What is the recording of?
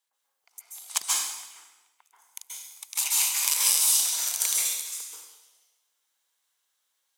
Opening oubbletea pot foil slowly from close distance